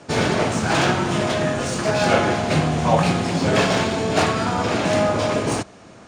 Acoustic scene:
cafe